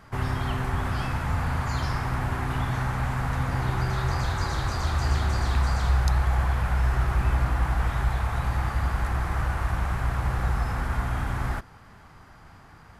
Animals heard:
Ovenbird, unidentified bird